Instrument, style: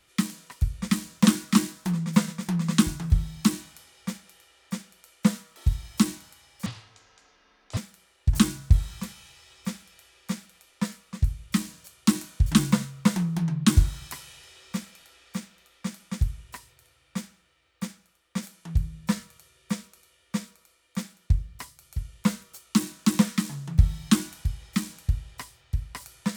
drum kit, rock